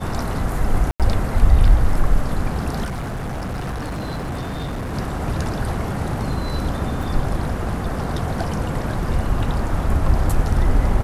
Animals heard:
Black-capped Chickadee